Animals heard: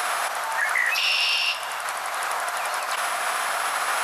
Common Grackle, Red-winged Blackbird